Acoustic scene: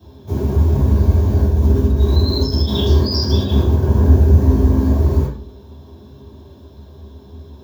park